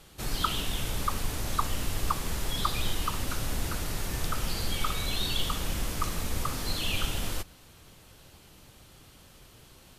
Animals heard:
Blue-headed Vireo, Eastern Wood pewee, Hermit Thrush, Red-eyed Vireo, Unknown Mammal